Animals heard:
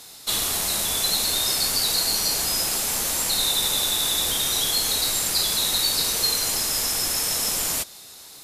Winter Wren